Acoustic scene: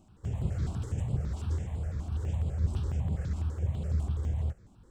bus